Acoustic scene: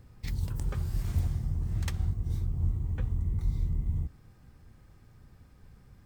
car